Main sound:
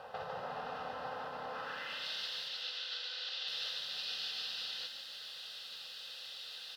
slide rail